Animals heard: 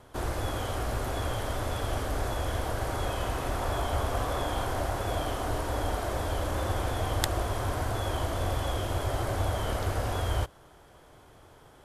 Blue Jay